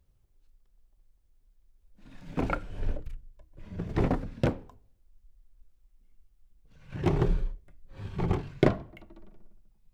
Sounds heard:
drawer open or close, domestic sounds and home sounds